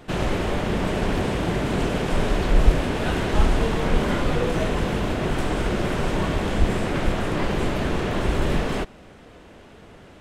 Field recording from Oslo Central Train station 22nd June 2008. Using Zoom H4 recorder with medium gain. Recording starts with the arrival of an Airport Express Train and end with the departure of a local train.
train-station, norwegian, norway, oslo, atmosphere